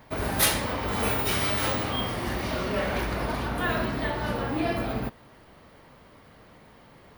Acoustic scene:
cafe